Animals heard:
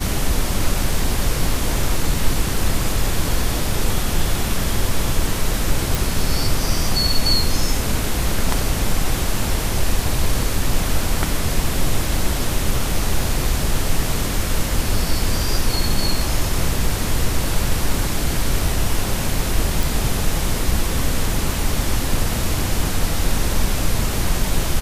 Black-throated Green Warbler